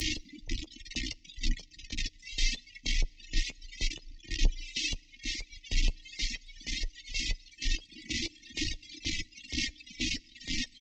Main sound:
mosquito